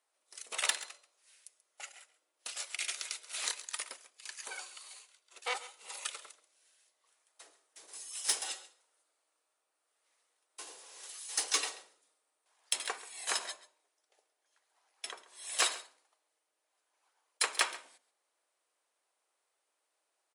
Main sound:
fire